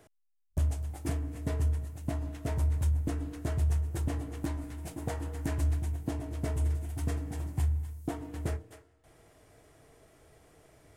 LoFi Djembe Grooves I made, enjoy for whatever. Just send me a link to what project you use them for thanks.
Acoustic, Djembe, LoFi